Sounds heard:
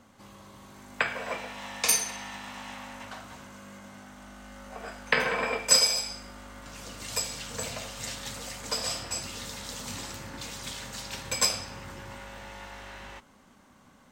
coffee machine, cutlery dishes, running water